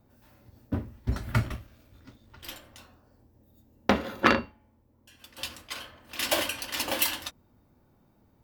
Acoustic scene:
kitchen